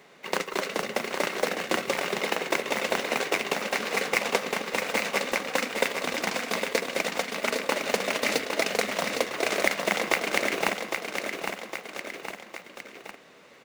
corn popper basic
My sons Fisher Price corn popper. I needed a sound to simulate a ball popping factory kind of effect. This is the basic track.
corn-popper, popcorn, popper, popping